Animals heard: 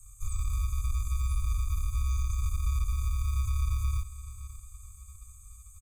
Gray Catbird